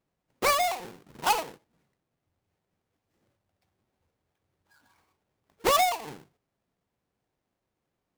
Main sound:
dog bark